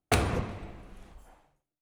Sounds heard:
door, domestic sounds and home sounds